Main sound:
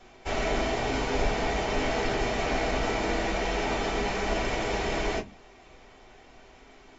fan